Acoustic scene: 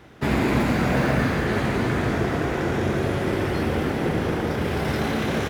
street